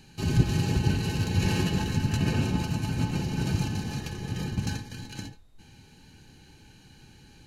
Cinder block scraped across a concrete floor. Sounds like tomb door opening. Recorded with a Tascam DR-40 and condenser mics.